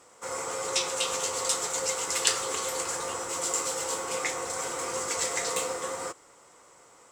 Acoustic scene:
restroom